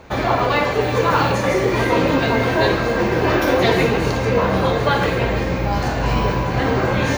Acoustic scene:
crowded indoor